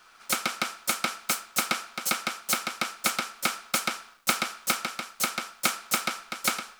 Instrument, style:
drum kit, afrocuban